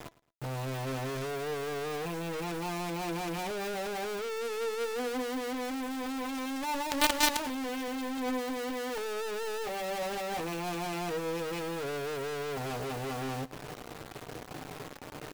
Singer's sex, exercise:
male, scales